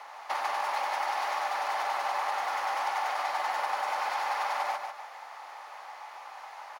small motor boat in river hooghly of west bengal carrying passenger and other things.